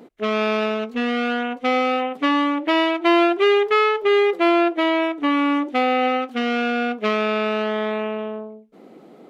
Sax Tenor - A minor - scale-bad-rithm-staccato-minor-harmonic
Part of the Good-sounds dataset of monophonic instrumental sounds.
instrument::sax_tenor
note::A
good-sounds-id::6229
mode::harmonic minor
Intentionally played as an example of scale-bad-rithm-staccato-minor-harmonic
good-sounds, scale